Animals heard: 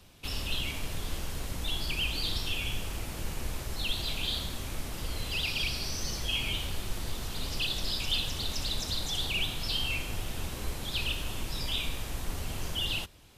Black-throated Blue Warbler, Ovenbird, Red-eyed Vireo